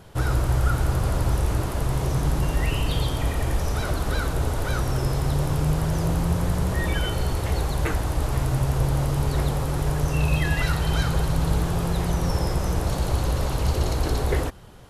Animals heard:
American Crow, Belted Kingfisher, Red-winged Blackbird, Wood Thrush